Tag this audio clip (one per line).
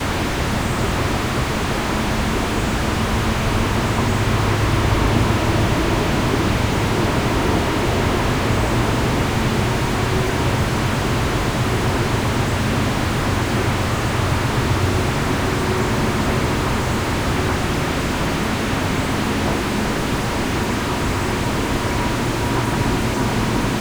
plane
summer
ambience
binaural
field-recording
Zoom
nature
weather
lavalieres
H1
rain